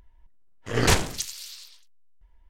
A monster or large animal biting down into flesh